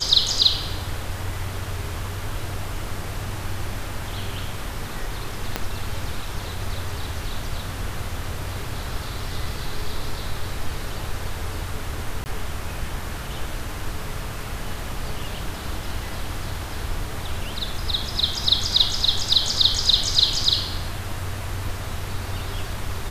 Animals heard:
Ovenbird, Red-eyed Vireo